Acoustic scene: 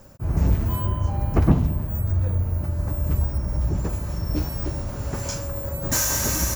bus